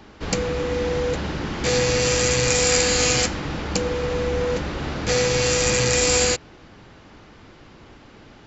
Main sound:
slide rail